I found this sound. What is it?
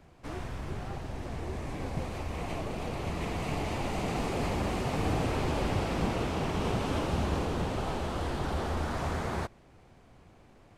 Beach ambience
This sound was recorded at Copacabana beach, at Rio de Janeiro.
Only the sound of waves breaking in the beach can be heard most of time, but there are some fishers talking loud and screamming occasionally - there was a little boat arriving at the beach at 20 meters away from where I was recording.
I used a Saffire PRO 24 audio interface as a preamplifier and A/D converter, and a Tascam DR 100 MKII recorder to record the resulting SPDIF stream. The sound was recorded using a Sennheiser Me67 shotgun mic mounted into a MZW70 blimp windscreen with a MZH70 deadcat. The microphone was at a point 10 meters away from the surf line, pointed directly to the sea.
ambience, beach, sea